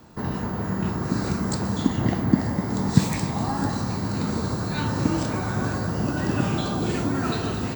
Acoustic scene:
park